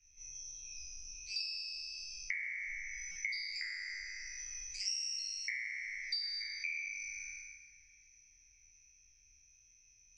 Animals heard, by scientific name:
Dendropsophus minutus, Dendropsophus nanus, Pithecopus azureus